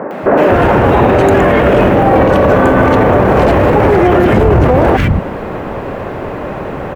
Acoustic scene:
crowded indoor